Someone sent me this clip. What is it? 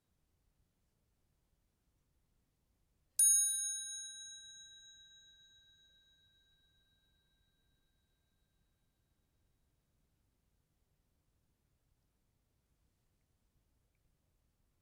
wuc bell high and low
High pitched ding-dong bells of wind-up clock, sounding separately. Cut up, sample and arrange them any way you like.